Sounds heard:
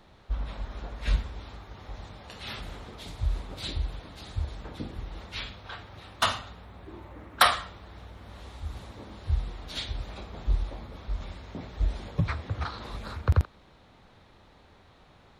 light switch